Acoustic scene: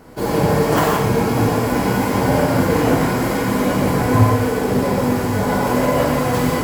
cafe